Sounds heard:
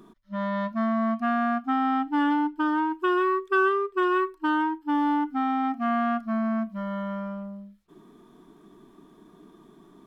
wind instrument and woodwind instrument, musical instrument, music